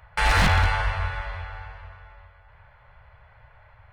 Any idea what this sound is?
UI Wrong button3
game button ui menu click option select switch interface
button, click, game, interface, menu, option, select, switch, ui